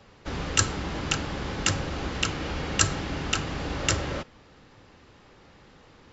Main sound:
valve